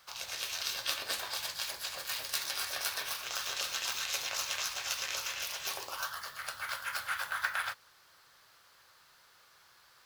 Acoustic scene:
restroom